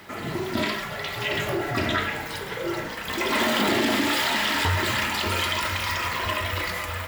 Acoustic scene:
restroom